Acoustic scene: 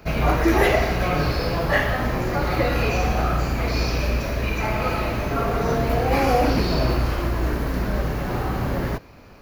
subway station